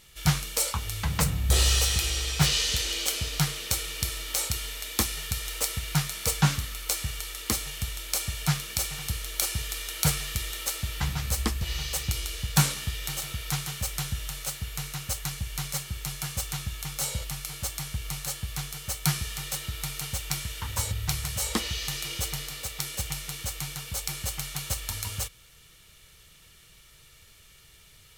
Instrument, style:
drum kit, latin